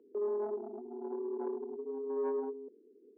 ROMAGNOLI Marine 2016 2017 hypotheticalstarship
The idea is to give the impression of a strange object movement, like a starship. The sound was made from a tone DFTM to which I applied a reversal of direction, a reverberation , while changing the speed and height (working on the bass and treble)
Selon Schaeffer:
N continu tonique
Masse: son seul tonique
Allure: vivante
Timbre: Brillant
Grain: légèrement granuleux
Dynamique: attaque douce et lente
Profil mélodique: Serpentine
Profil de masse: Calibre
science-fiction, strange, atmosphere